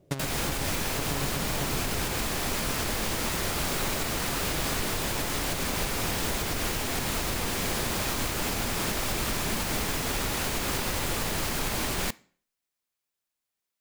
Robotic arp sequence
Robotic sounding Arp 2600 sequence